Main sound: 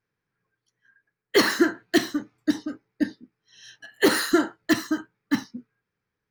cough